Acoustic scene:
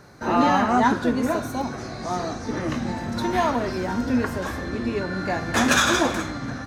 restaurant